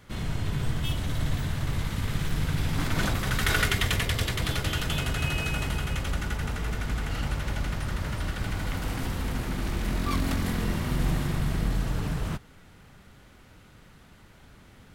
Chennai (India) Traffic Ambience 01
I've recorded this Street Ambience with a Zoom H1 Audiorecorder, edited in Adobe Audition. The recording contains the ambience of a very busy street in Chennai, Tamil Nadu, India. You'll hear many mopeds, trucks, cars, tuktuks and of course people passing by.
ambience, cars, city, crowd, field-recording, highway, horns, india, indian, madras, mumbai, noise, roads, soundscape, street, streetnoise, tamilnadu, traffic, trucks, tuktuk, vehicles, zoomh1